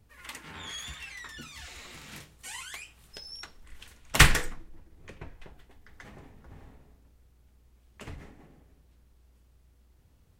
A great recording of someone leaving a house. You can clearly hear the storm door as well as the main door.